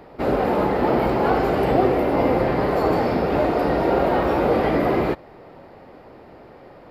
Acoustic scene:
crowded indoor